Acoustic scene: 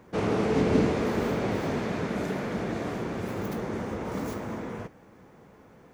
subway station